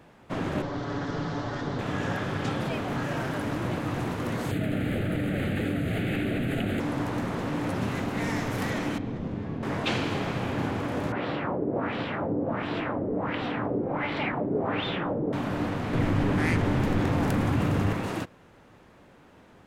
Under the Eiffel tower in Paris : tourists and ducks recorded on DAT (Tascam DAP-1) with a Rode NT4 by G de Courtivron.